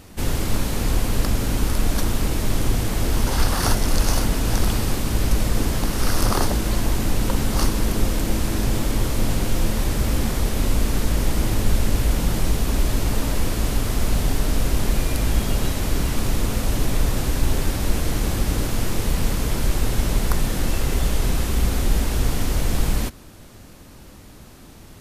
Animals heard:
Hermit Thrush